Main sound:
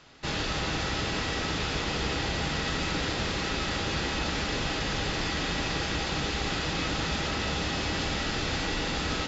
pump